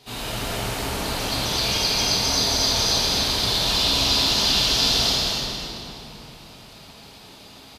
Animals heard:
Ovenbird, Red-eyed Vireo